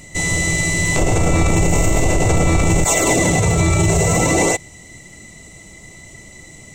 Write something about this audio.
I spoke the word "hallucination" into a microphone, and applied a large amount of processing to it, mostly echo and flanging effects.
distortion, echo, flanging, noise